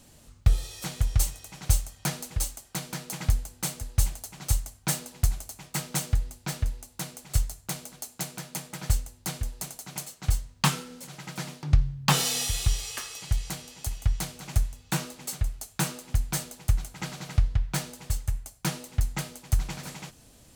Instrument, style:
drum kit, dance